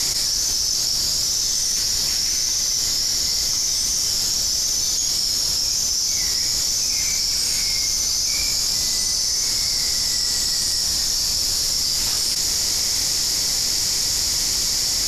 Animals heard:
Black-faced Antthrush, Buff-breasted Wren, Hauxwell's Thrush, unidentified bird